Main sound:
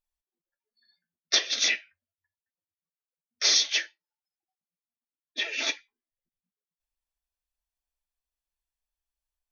sneeze